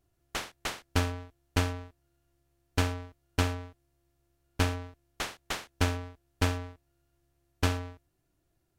This came from the cheapest looking keyboard I've ever seen, yet it had really good features for sampling, plus a mike in that makes for some really, really, really cool distortion.
90, 90bpm, beat, cheap, drums, electronic, keyboard, loop, machine, slow, tango, toy